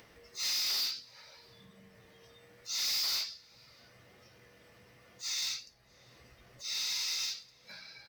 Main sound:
sniff